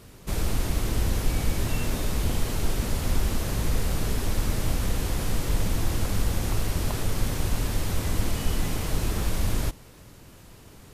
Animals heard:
Hermit Thrush